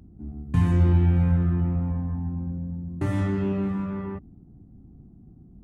Morphagene reel. Piano loop with 2 splices
loop, mgreel, morphagene, piano